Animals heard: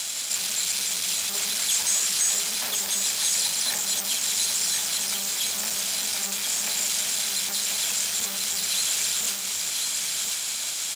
Red-cheeked Cordonbleu